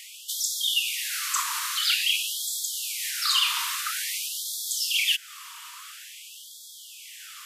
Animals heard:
Red-eyed Vireo, Unknown Mammal